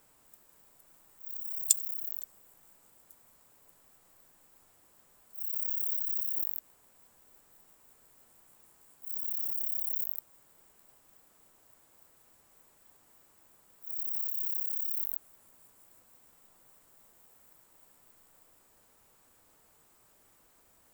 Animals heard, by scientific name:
Platycleis iberica